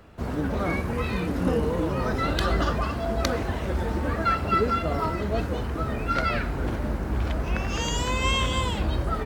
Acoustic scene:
residential area